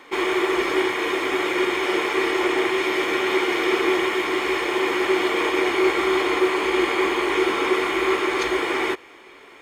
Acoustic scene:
car